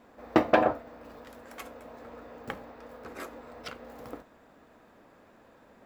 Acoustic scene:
kitchen